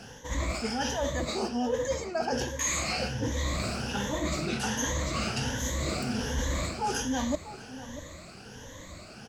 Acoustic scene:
restaurant